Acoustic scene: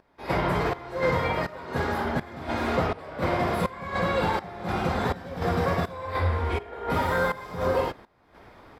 crowded indoor